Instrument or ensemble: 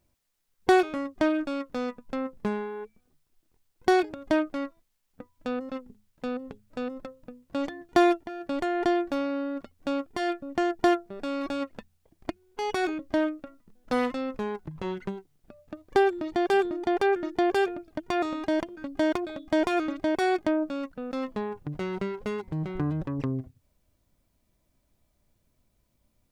acoustic guitar